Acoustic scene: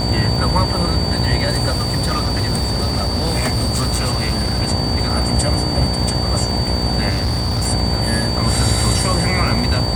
car